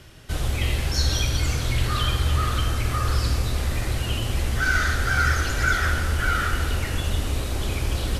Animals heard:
American Crow, Gray Catbird